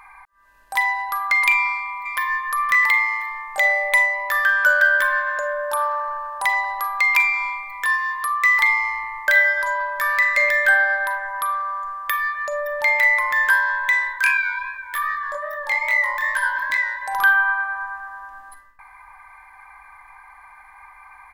Music Box Clockwork - Lullaby
I've recorded a little clockwork music box.
I hope someone would enjoy this as much as I do... :D
Hardware: Zoom H1.